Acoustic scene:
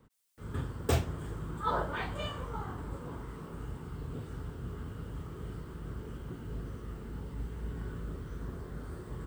residential area